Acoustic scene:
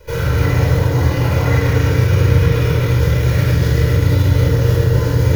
restroom